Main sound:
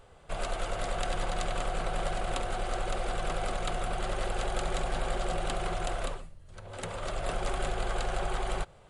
sewing machine